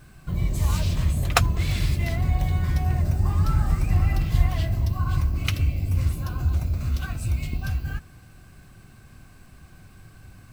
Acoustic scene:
car